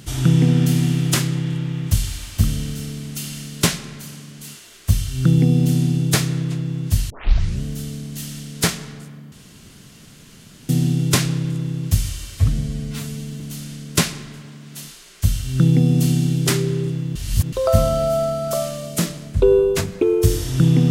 some music i made for an ad, they didn't used